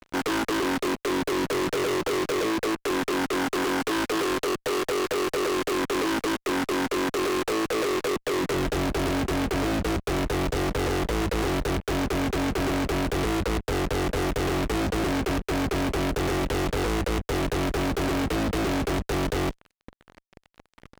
let the organ do the talking (blade style)
acid like remix of let the organ do the talking, recorded in ableton with sylenth synth
808, 909, ableton, acid, bass, bassline, electronic, groove, loop, organ, remix, sylenth, synth, synthesizer, synthsizer, technobalde